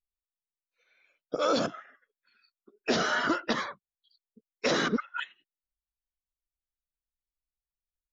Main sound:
cough